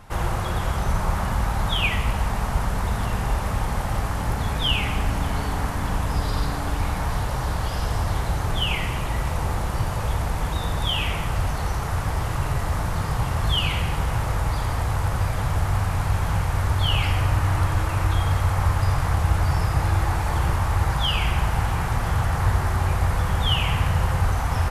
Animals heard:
Veery